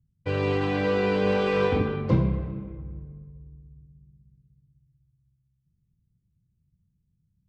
Used at the end of a trailer to put emphasis on the last line.